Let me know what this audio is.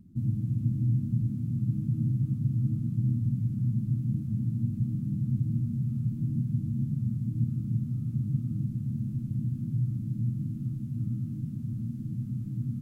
LAYERS 017 - MOTORCYCLE DOOM-121
LAYERS 017 - MOTORCYCLE DOOM is a multisample package, this time not containing every single sound of the keyboard, but only the C-keys and the highest one. I only added those sounds because there is very little variation between the sounds if I would upload every key. The process of creating this sound was quite complicated. I tool 3 self made motorcycle recordings (one of 60 seconds, one of 30 seconds and the final one of 26 seconds), spread them across every possible key within NI Kontakt 4 using Tone Machine 2 with a different speed settings: the 1 minute recording got a 50% speed setting, while the other 2 received a 25% setting. I mixed the 3 layers with equal volume and then added 3 convolution reverbs in sequence, each time with the original motorcycle recordings as convolution source. The result is a low frequency drone like sound which builds up slowly and fades away in a subtle slow way. I used this multisample as base for LAYERS 017 - MOTORCYCLE DOOM 2